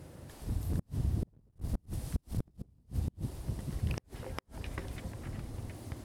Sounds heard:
wind